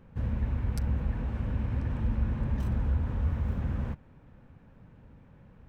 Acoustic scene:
car